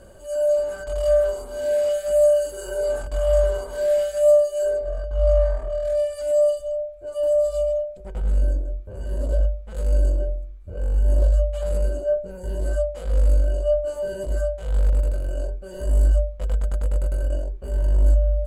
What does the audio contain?
bohemia glass glasses wine flute violin jangle tinkle clank cling clang clink chink ring